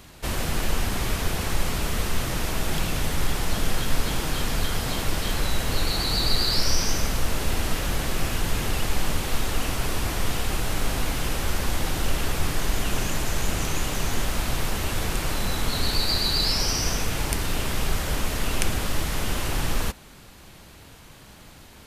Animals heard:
Black-and-white Warbler, Black-throated Blue Warbler, Ovenbird